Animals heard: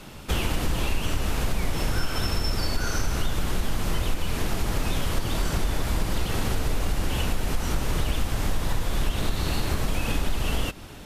American Crow, Black-throated Blue Warbler, Black-throated Green Warbler, Red-eyed Vireo, Scarlet Tanager